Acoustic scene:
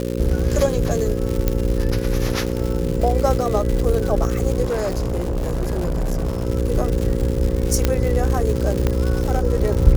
car